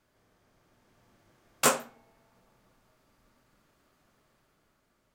rotary swich relay
Stereo recording of a rotary on/off switch in the boiler room connected to some relay (double click heard). Very decent quiet noise of the boiler room in background. Recorded from approx. 1,5m. Recorded with Sony PCM-D50, built-in mics, X-Y position.